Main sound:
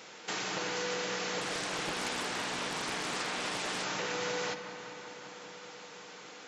slide rail